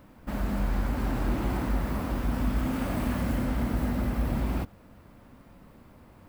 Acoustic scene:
street